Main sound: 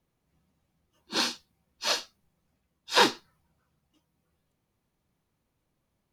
sniff